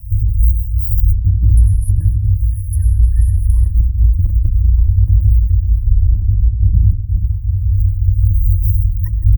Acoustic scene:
car